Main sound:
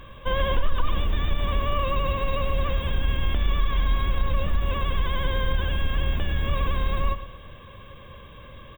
mosquito